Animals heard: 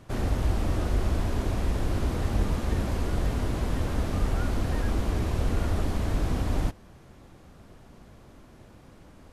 Canada Goose